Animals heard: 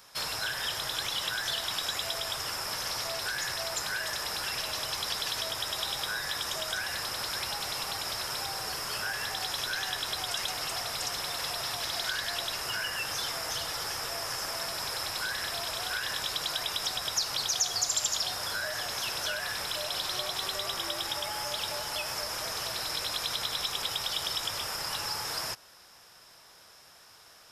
Variable Sunbird